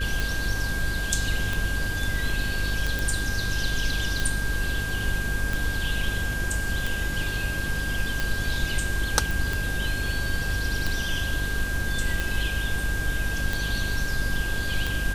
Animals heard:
Black-throated Blue Warbler, Chestnut-sided Warbler, Eastern Chipmunk, Eastern Wood pewee, Ovenbird, Red-eyed Vireo